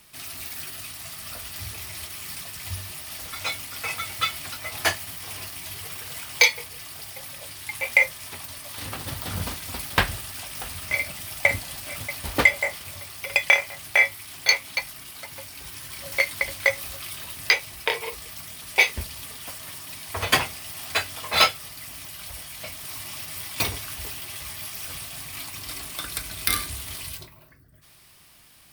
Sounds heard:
cutlery dishes, running water